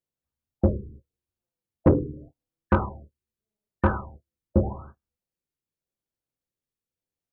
20070128.toc.toc
bangs produced by a wooden cabinet door
bang, door, percussion